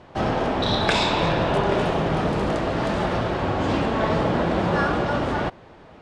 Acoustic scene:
crowded indoor